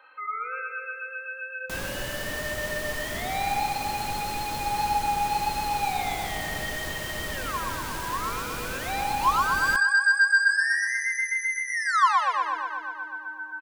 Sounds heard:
musical instrument, music